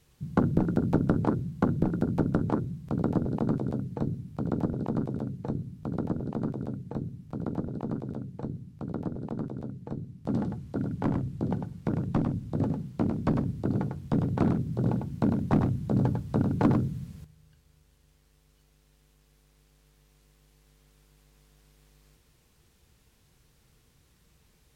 Short rhytms. Drumlike instruments.